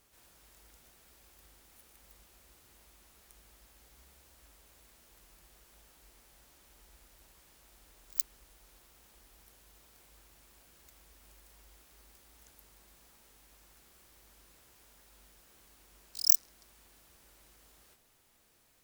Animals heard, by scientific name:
Melanogryllus desertus